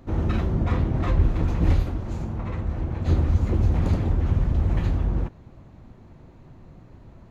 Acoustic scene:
bus